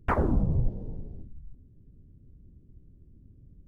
short-glitch
Short glitch from a music render.